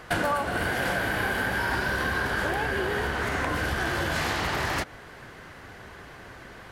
Sounds recorded from roads of Mumbai.